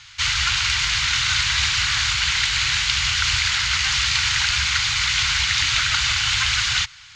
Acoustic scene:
park